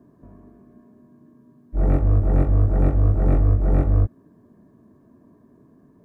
short shark theme made by me CC lic
game, ocean, shark